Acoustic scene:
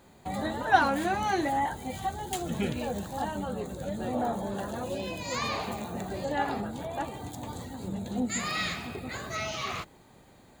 residential area